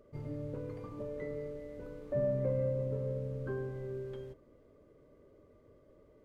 Melodic piano with gentle ambience.